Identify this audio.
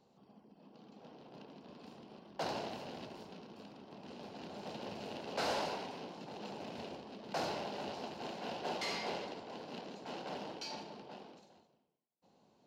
shaking metal sheet
metal sheet studio recording
metal-sheet, recording, percussion